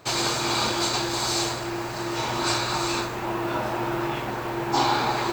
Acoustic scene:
elevator